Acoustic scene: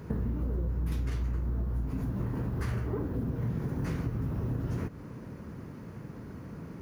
subway station